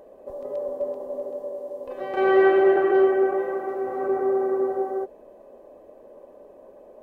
Ambient Piano Loop by Peng Punker
Piano Loop processed with Nebulae recorded into Morphagene
make-noise, morphagene, peng-punker, mgreel